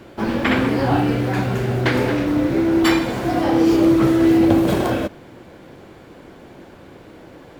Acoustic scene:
crowded indoor